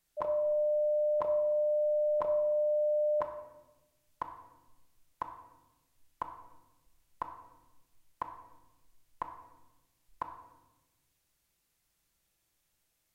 WWV-style time signal
This is a precise emulation of the audible time signal broadcast by radio station WWV of the NIST in the USA on shortwave. This recording was produced via a program I wrote that emulates the time signal and recreates it from scratch, but it conforms precisely to the specs of the real signal. The only part missing is the voice announcement of the time, which, in the real broadcast, is made during the last fifteen seconds of each minute (which is why the tone changes to just clicks during that time).
There are two minutes in the recording, but it should be easy to loop it or otherwise modify it for other durations. Since this audio file was computer-generated from scratch, it contains no noise, but the real broadcast has some static and noise, especially at large distances from the transmitter in Colorado.
Generated by special software / 48.1 kHz 16-bit stereo